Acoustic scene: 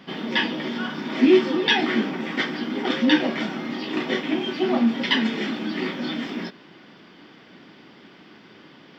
park